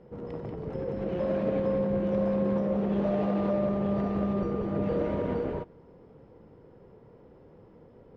absynth loop2
Ambiance recorded in Brighton blended with chimes and guitar tone.
120-bpm, chimes, f-minor, loop, noise